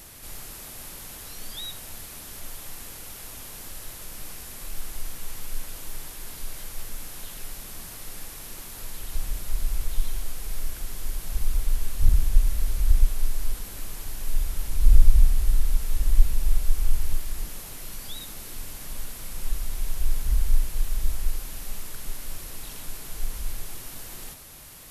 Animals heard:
Hawaii Amakihi